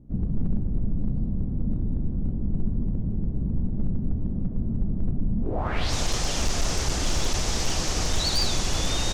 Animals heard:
Black-capped Chickadee, Eastern Wood pewee, Red-eyed Vireo